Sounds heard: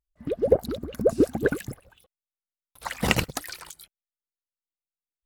water, liquid